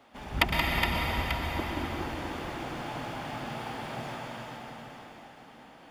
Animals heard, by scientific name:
Pseudochorthippus parallelus